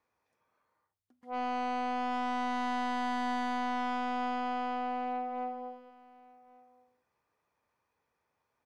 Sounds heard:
wind instrument and woodwind instrument, musical instrument, music